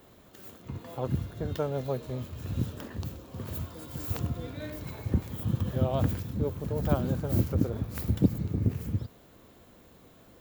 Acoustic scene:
residential area